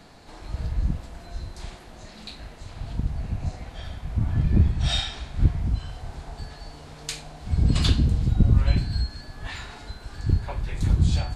Shooting the new Powerline 15XT with laser sight recorded with DS-40.
air, bb, gun, pistol, plinking